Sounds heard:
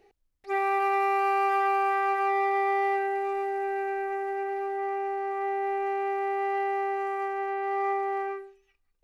wind instrument and woodwind instrument, musical instrument, music